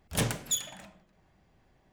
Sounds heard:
squeak